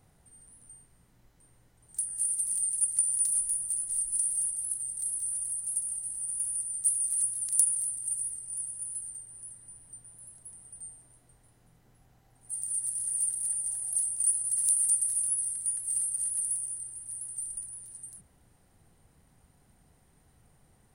My aunt has some bells that sound light, delicate, and ethereal. She said they are from India. There are two strands of brass bells about the size of an acorn each. You are hearing both strands being shaken vigorously in this recording. I believe my Blu ray drive also was briefly captured accidentally.